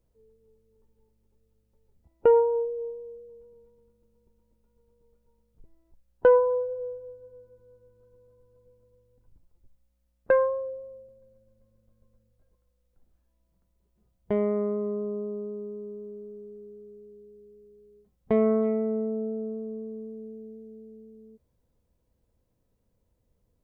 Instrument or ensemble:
electric guitar